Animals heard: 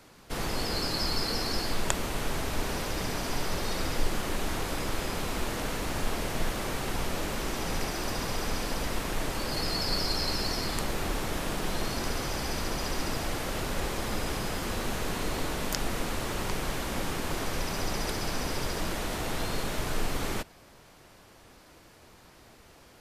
Black-throated Green Warbler, Dark-eyed Junco, Hermit Thrush, Yellow-rumped Warbler